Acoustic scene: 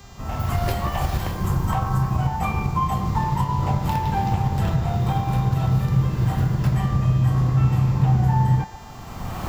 elevator